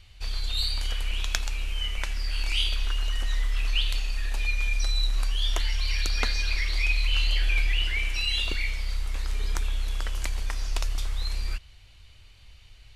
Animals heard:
Hawaii Amakihi, Iiwi, Red-billed Leiothrix, Warbling White-eye